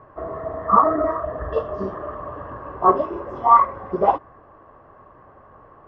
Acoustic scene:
subway